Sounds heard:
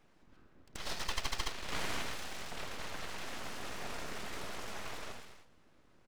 engine starting, engine